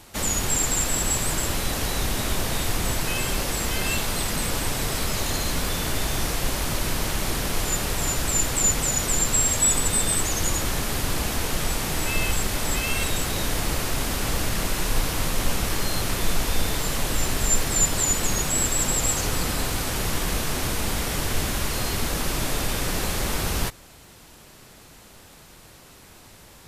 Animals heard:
Golden-crowned Kinglet, Mountain Chickadee, Red-breasted Nuthatch